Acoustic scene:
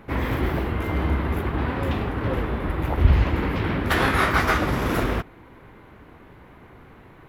residential area